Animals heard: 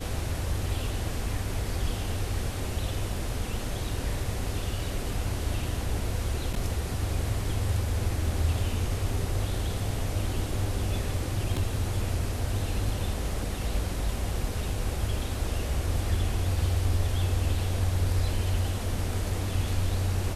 Red-eyed Vireo